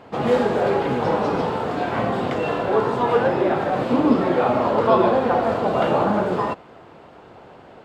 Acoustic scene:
crowded indoor